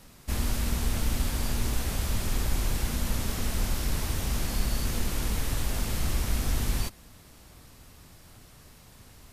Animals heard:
Black-throated Green Warbler